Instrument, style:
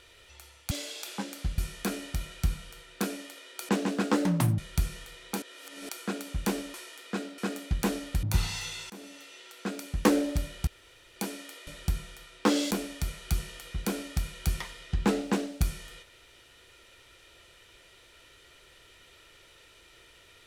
drum kit, rock